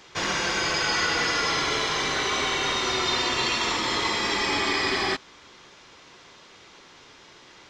Future Transport 01
Swoosh and such. Pitch rising, sustaining, then falling.
ambience, atmosphere, sci-fi, sound-effects